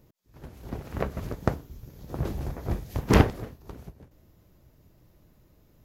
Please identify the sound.
Fabric being shaken and rustled
fabric, rustle